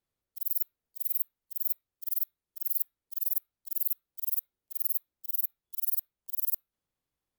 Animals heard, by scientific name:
Platycleis albopunctata